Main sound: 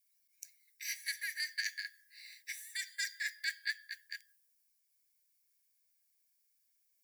laughter